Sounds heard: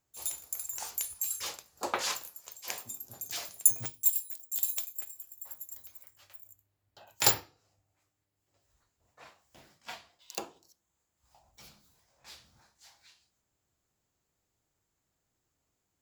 footsteps, keychain, light switch